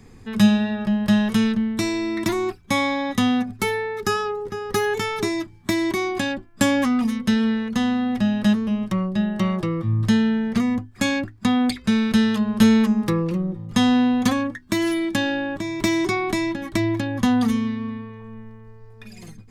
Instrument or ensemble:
acoustic guitar